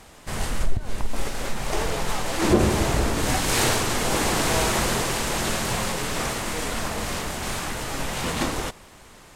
Thunder Hole is the place in Acadia National Park to experience the thunder of the sea against the rocky shores of Maine. Thunder Hole is a small inlet, naturally carved out of the rocks, where the waves roll into. At the end of this inlet, down low, is a small cavern where, when the rush of the wave arrives, air and water is forced out like a clap of distant thunder. Water may spout as high as 40 feet with a thunderous roar. Hence the name: Thunder Hole.
Mount-Desert-Island, Maine